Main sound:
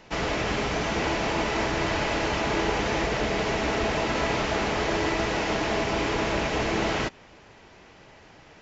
fan